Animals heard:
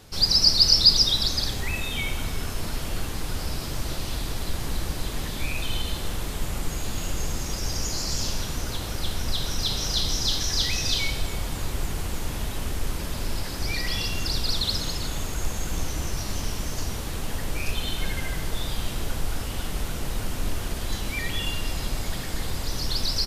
Black-and-white Warbler, Chestnut-sided Warbler, Ovenbird, Red-eyed Vireo, Wood Thrush